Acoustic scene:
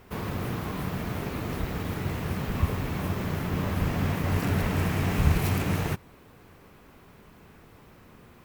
park